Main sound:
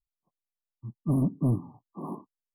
throat clearing